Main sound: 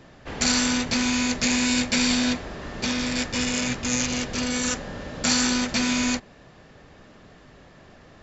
slide rail